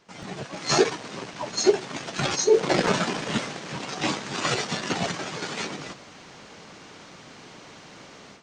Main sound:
sniff